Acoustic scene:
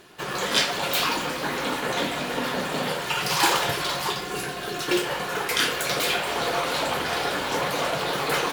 restroom